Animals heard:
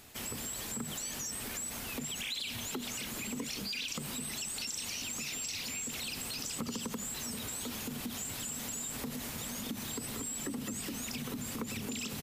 Red-cheeked Cordonbleu, Superb Starling